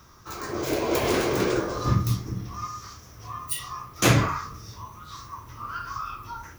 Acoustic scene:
elevator